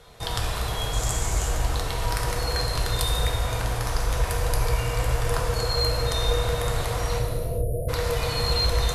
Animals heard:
Black-capped Chickadee, Northern Cardinal, Wood Thrush